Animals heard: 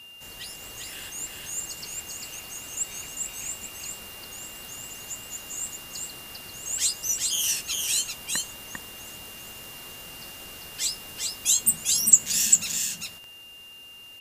African Gray Flycatcher